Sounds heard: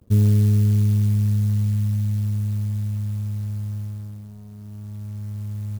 bass guitar, guitar, plucked string instrument, musical instrument, music